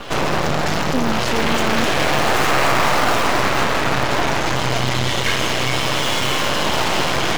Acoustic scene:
residential area